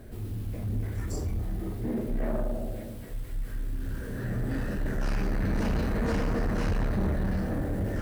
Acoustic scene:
elevator